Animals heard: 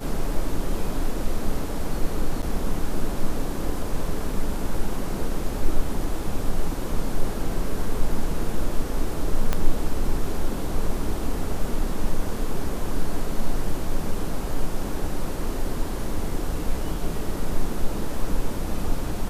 Black-throated Green Warbler